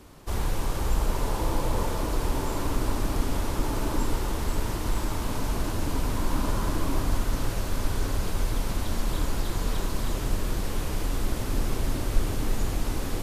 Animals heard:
Ovenbird